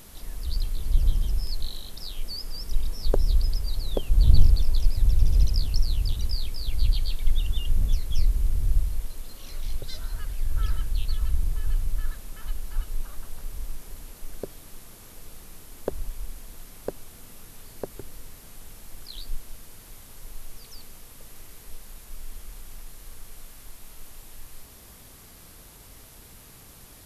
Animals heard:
Erckel's Francolin, Eurasian Skylark, Hawaii Amakihi